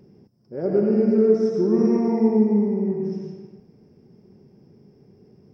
For the 2021 production of Christmas Carol I wanted to add some special effects. To create a ghostly voices saying ebenezer scrooge I recorded 10 different cast members, then I used audacity to add a little reverb and filter the voice using the frequency transform of a recording of wind. Then I played the voices while the wind was blowing.